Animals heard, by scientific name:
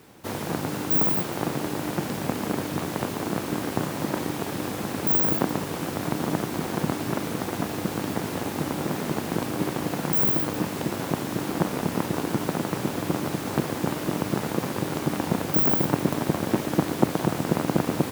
Isophya modestior